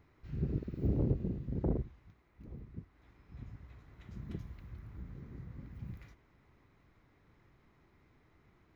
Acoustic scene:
residential area